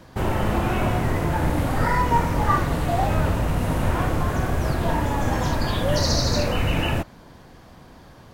ambient sound street outside
ambiance, ambience, ambient, atmosphere, background, background-sound, field-recording, general-noise, noise, outside, sound, soundscape, street